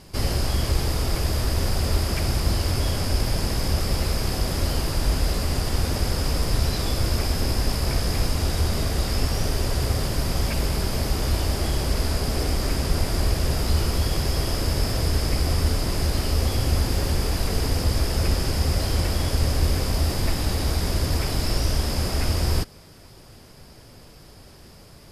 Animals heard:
American Goldfinch